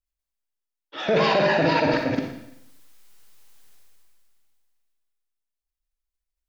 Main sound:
laughter